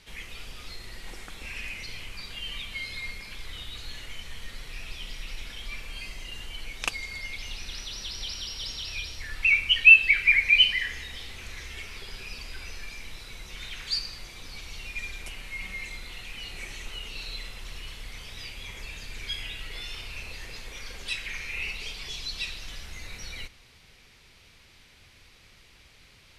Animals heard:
Apapane, Hawaii Amakihi, Iiwi, Omao, Red-billed Leiothrix